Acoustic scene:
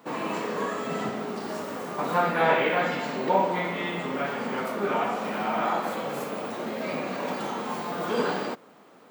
cafe